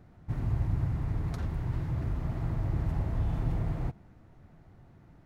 Car interior traffic 2
Sounds recorded from roads of Mumbai.
India, Mumbai, field-recording, road